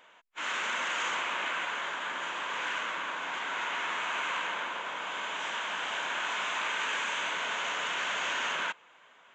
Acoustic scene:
street